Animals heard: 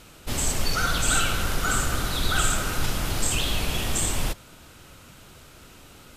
American Crow, Red-eyed Vireo, Unknown Mammal